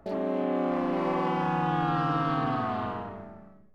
Processed versions of female voice sounds from "phone" sample pack mangled beyond recognition. Processed in Cool Edit, voyetra record producer and advanced audio editor. Lost track of steps in mangle process.
voice, processed, female, extreme